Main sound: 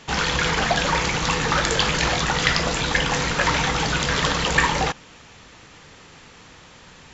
pump